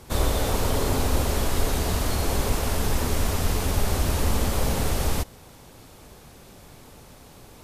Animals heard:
Winter Wren